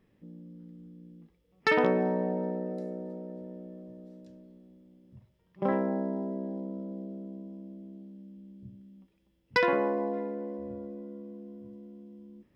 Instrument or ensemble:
electric guitar